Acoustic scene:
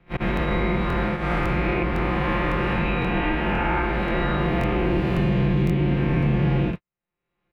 subway station